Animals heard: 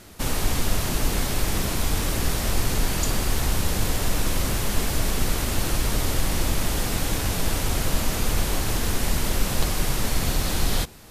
Black-throated Green Warbler, Ovenbird